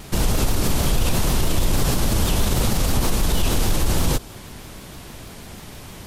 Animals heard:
Red-eyed Vireo